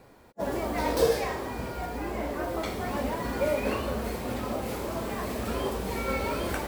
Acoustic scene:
restaurant